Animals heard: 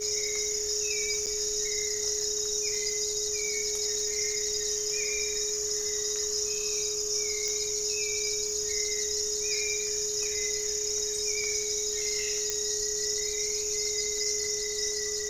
Cobalt-winged Parakeet, Goeldi's Antbird, Gray-fronted Dove, Hauxwell's Thrush, Rufous-fronted Antthrush, Thrush-like Wren